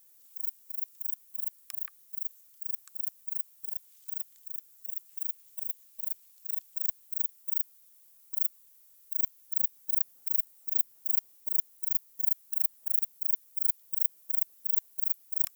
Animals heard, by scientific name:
Baetica ustulata